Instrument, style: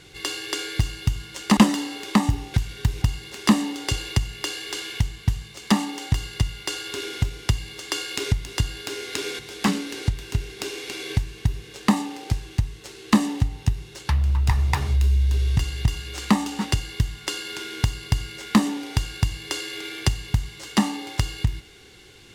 drum kit, latin